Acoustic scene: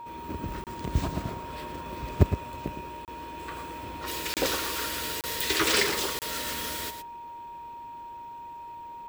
kitchen